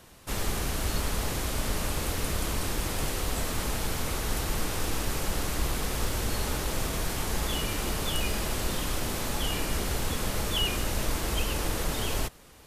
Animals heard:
American Robin